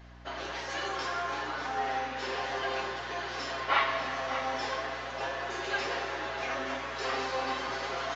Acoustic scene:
crowded indoor